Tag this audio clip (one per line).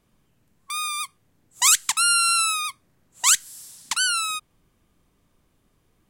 toy
cry
crying